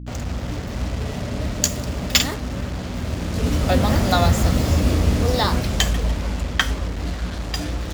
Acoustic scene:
restaurant